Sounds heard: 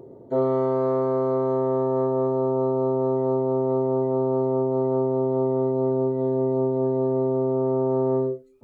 wind instrument and woodwind instrument, musical instrument, music